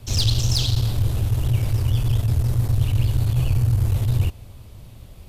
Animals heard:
Chestnut-sided Warbler, Eastern Wood pewee, Ovenbird, Red-eyed Vireo